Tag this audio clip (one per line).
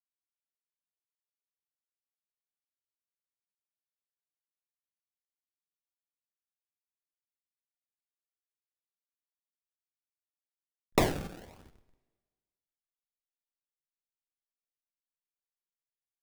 musical
triangle
punch